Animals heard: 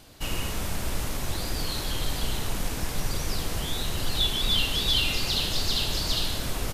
Chestnut-sided Warbler, Eastern Wood pewee, Mourning Warbler, Ovenbird, Veery